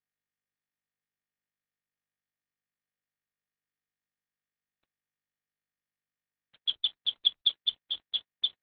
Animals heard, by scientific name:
Eugryllodes escalerae